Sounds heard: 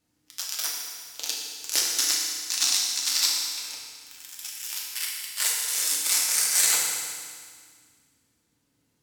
domestic sounds and home sounds